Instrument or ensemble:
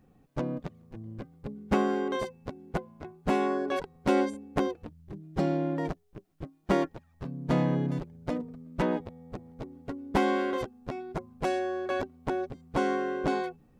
acoustic guitar